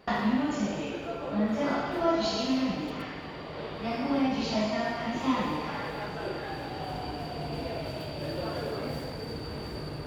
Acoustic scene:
subway station